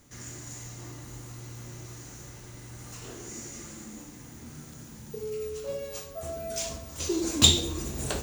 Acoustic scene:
elevator